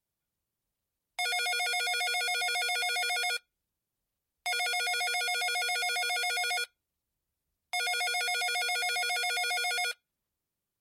FX LuMu cellphone ringtone Huawei Y6 fx business T03
Cellphone ringtone
Model: Huawei Y6
Recorded in studio with Sennheiser MKH416 through Sound Devices 722
Check out the whole pack!